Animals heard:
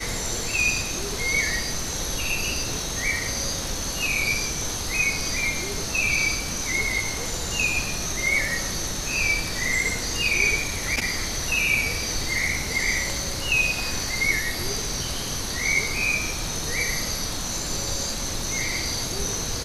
Amazonian Motmot, Black-billed Thrush, Blue-gray Saltator, Undulated Tinamou